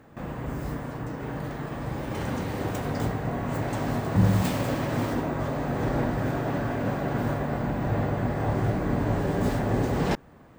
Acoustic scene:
elevator